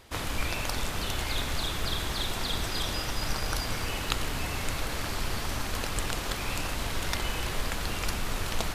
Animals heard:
American Robin, Black-throated Blue Warbler, Ovenbird, Wood Thrush, Yellow-rumped Warbler